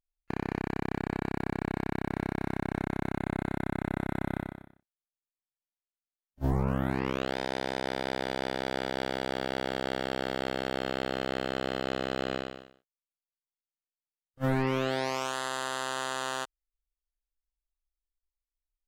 EVOLUTION EVS-1 PATCH 076
Preset sound from the Evolution EVS-1 synthesizer, a peculiar and rather unique instrument which employed both FM and subtractive synthesis. This bass sweep sound is a multisample at different octaves.
preset, sweep, evs-1, synthesizer, synth, bass, evolution, patch